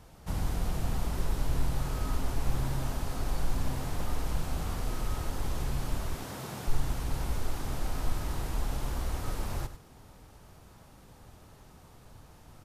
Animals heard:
Black-throated Green Warbler